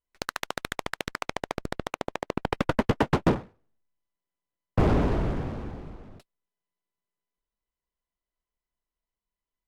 Sub 37 Run and Explode
By far, the best homegrown weird sound I can say I'm proud of. Like an Atari blowing up.
Abstract, Experimental, Loop, Percussion